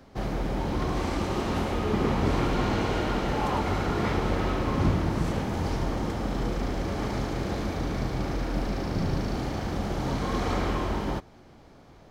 These recordings were made at the annual "Tag der Sachsen" (Saxony Fair) in Freiberg. Recordings were done on the main market square (Obermarkt), where a local radio station had set up a large stage for concerts and other events.
Recording was done with a Zoom H2, mics at 90° dispersion.
This is the early morning after the event, at about 7.30, stage hands are taking down the rigging, workers are clearing away trash and loading trucks. During the recording, someone starts working with a leaf blower.